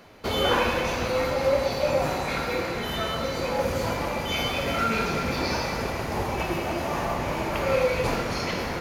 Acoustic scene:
subway station